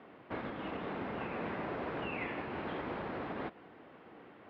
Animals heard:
Veery